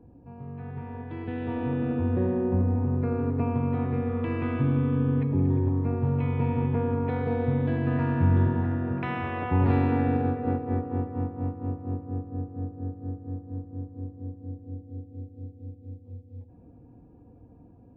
F#add11 moment
A fingerpicked F#add11 chord with tremolo added at the end for suspense.